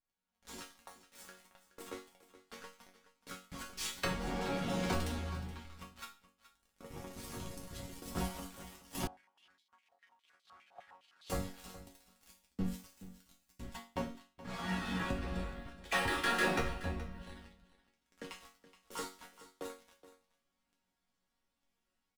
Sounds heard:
footsteps, wardrobe drawer open close